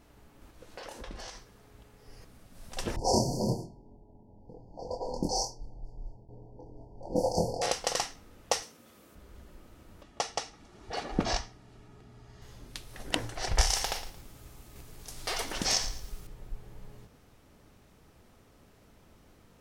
Squeaky office chair
Some foley for sitting and getting up from an old office chair.
chair, office